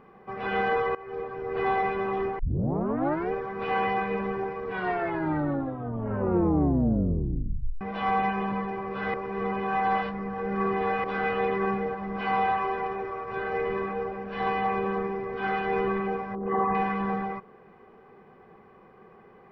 this is a Kölner dom bell :aveglocken.videotaped and edited to make it audio(record it the video myself with a blackberry phone!)